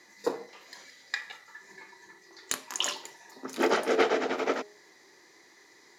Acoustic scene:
restroom